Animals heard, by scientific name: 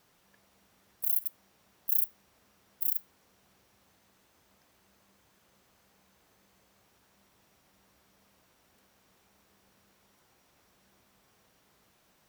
Rhacocleis poneli